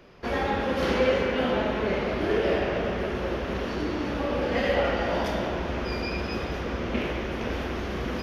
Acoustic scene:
subway station